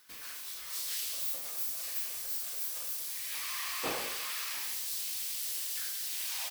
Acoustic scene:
restroom